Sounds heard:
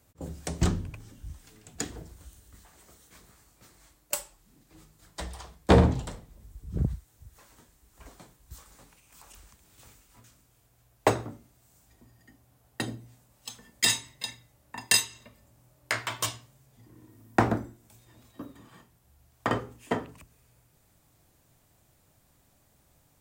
cutlery dishes, door open close, footsteps, light switch